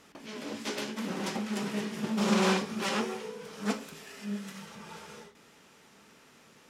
chaise glisse3
dragging a wood chair on a tiled kitchen floor
chair, furniture, tiled, wood, floor, squeaky, dragging